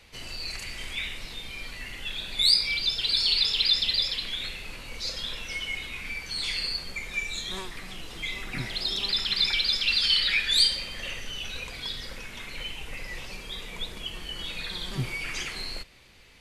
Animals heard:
Apapane, Hawaii Amakihi, Iiwi, Omao